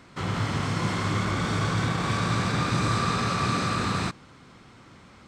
My older brother gave me a bunch of cassette tapes last year because he was moving. One was marked "F-101 STARTUP" and I was eager to hear it, knowing he had served in the American airforce in the late 1960's.
I was astonished to hear that it was a stereo recording. It was probably recorded via two Sony MTL F-96 Dynamic mics into a Panasonic "Compact Cassette" recorder.
There are all the low fidelity and dropout issues of cassette tape, but the stereo field is amazing. It sounds as though he simply pointed the mics in opposite directions.
You will hear some terrific white noise, which I assume is some sort of starter, and then the jet engines kick in. They warm up for about 5 minutes, and then they are cranked up a bit and the plane moves off.
The recording was probably made at K.I. Sawyer AFB in upstate Michigan. Due to the extreme cold there my brother describes the noise made by the jet engines as "sounding like cloth tearing".
f-101, field-recording, jet, warm-up